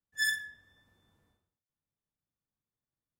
Gate Squeak 03
Gate Squeaking, Variation 3 of 3.
close, door, gate, house, metal, open, squeak